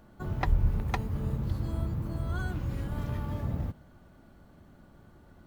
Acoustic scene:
car